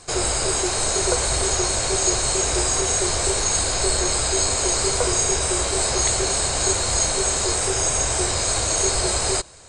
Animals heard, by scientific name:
Boana faber